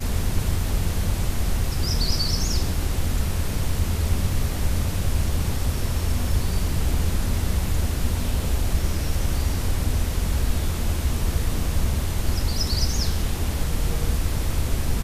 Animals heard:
Black-throated Green Warbler, Brown Creeper, Magnolia Warbler